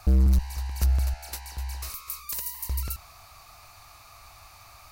FLoWerS Viral Denial Loop 007
A few very awkward loops made with a VST called Thingumajig. Not sure if it's on kvr or not, I got it from a different site, I forgot what though, if you find it please link to it!
loop, noise, strange, weird